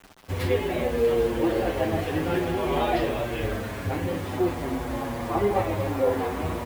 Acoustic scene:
cafe